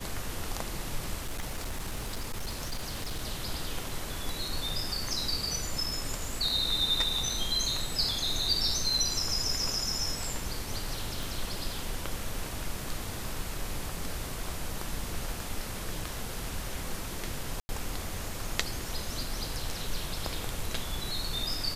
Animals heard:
Northern Waterthrush, Winter Wren